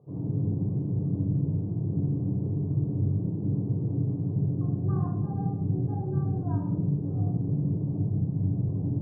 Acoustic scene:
car